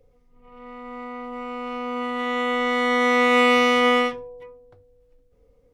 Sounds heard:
bowed string instrument, musical instrument, music